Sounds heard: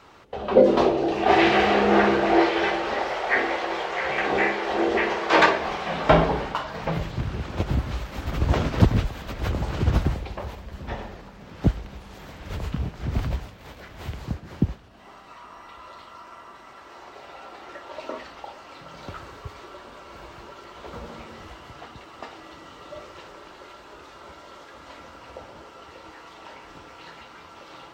door open close, light switch, running water, toilet flushing